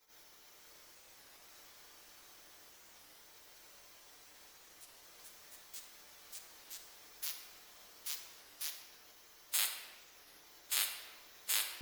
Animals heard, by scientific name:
Poecilimon veluchianus